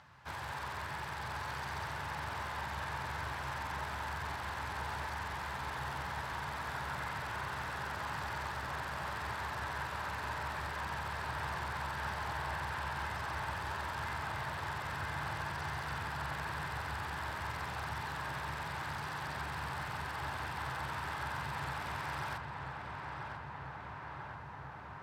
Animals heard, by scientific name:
Bicolorana bicolor